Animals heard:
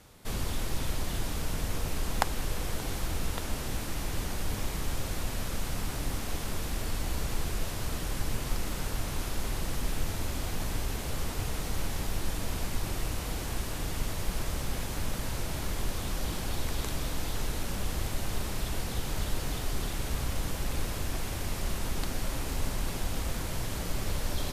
Ovenbird